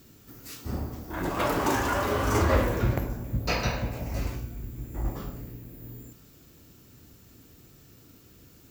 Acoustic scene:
elevator